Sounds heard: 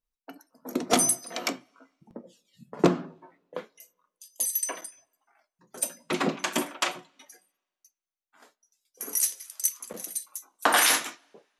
door open close, footsteps, keychain